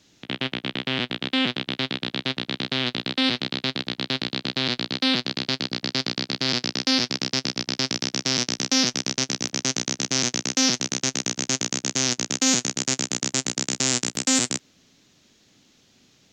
TB303 Made with Acid machine 130BPM